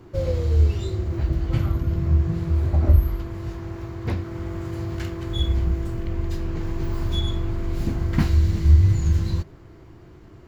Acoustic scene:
bus